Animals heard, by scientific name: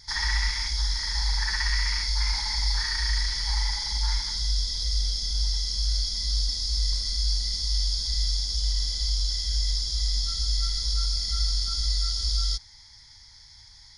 Boana albopunctata